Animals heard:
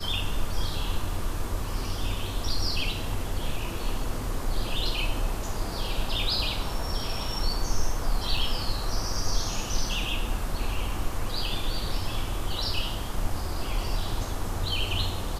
Black-throated Blue Warbler, Black-throated Green Warbler, Red-eyed Vireo